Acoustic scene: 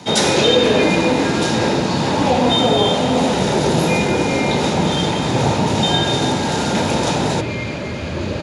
subway station